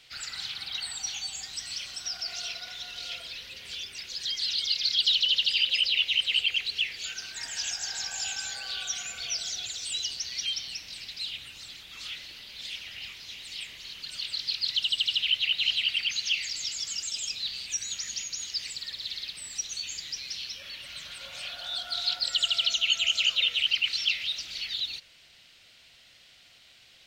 Early morning chorus, lots of bird species in foreground + distant rooster, turkey, and dogs. Recorded in the surroundings of Bernabe House (Carcabuey, S Spain), a naturally reverberant place because of a neighbouring cliff. Sennheiser ME66+MKH30 into Shure FP24, into iRiver H320. Decoded to MS stereo with Voxengo free VST plugin.
ambiance, birds, field-recording, nature